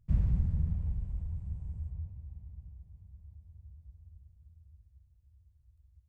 explosion main 2
Search with a browser this phrase: convert newlines to spaces, in order you insert correctly your tags.
I used one original file and two more bass versions, 3 semitones and 12 semitones lower, and I mixed the files on WaveLab allowing digital distortion via the use of MultiBand Compressor > merge all sub-bands into the full spectrum band (do not have lo, mid, hi but instead have all) > Compressor Classic > Soft Clip on and make the sound 0.7 dB louder before rendering.
note: I am a physicalist
The supernatural is not only unknowable and unlearnable, but it is also scientifically non-hypothesizable, because it is not a manifestation of logical procedurality, i.e., it has no ontological foundation/ characteristics of identity/ existence. Supernaturalists describe events as an observer (empiricist-supernaturalist) would see them and not the axiomatic/ logical foundations of any substantiality.
artillery, bang, big-gun, blast, blowing-up, bomb, bombard, boom, cannon, carronade, culverin, detonation, discharge, eruption, explosion, explosive, falconet, field-gun, howitzer, ignition, Long-Tom, mortar, mounted-gun, ordnance, pom-pom, rumble, serpentine, wham